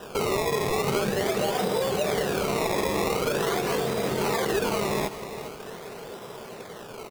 From summer 2008 trip around Europe, recorded with my Creative mp3 player.Subway ride and announcement in Munich, Germany